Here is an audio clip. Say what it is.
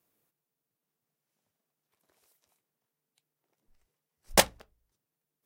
Throwing the notepad on to wood chair
Recording of the throwing a notepad on wood chair.
4 times throwing a notepad on wood chair.
With no reverb, close perspective. Recorded with AKG C3000
book, hit, impact, notebook, notepad, paper, script, wood